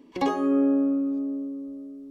me strumming a violin, recorded on an AKG D-65 into an Akai S2000 sampler around 1995